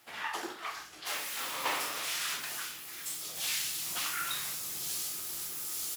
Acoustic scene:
restroom